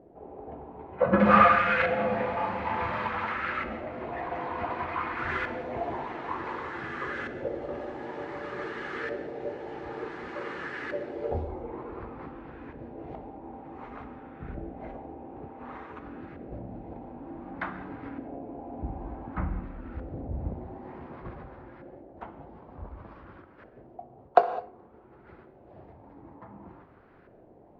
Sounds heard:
door open close, light switch, running water, toilet flushing